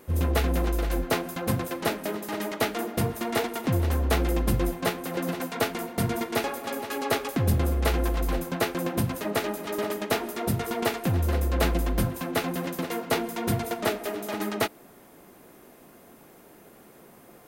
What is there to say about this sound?
Groove-synth-loop-130-bpm
rave, techno